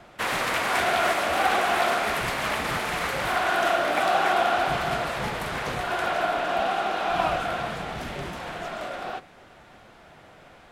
Football Crowd - 3 Near misses- Southampton Vs Hull at Saint Mary's Stadium
Recorded at Southampton FC Saint Mary's stadium. Southampton VS Hull. Mixture of oohs and cheers.
Football, Stadium, Large-Crowd, Boo, Football-Crowd, Cheer, Southampton-FC